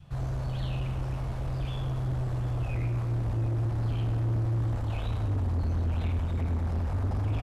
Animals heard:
Gray Catbird, Red-eyed Vireo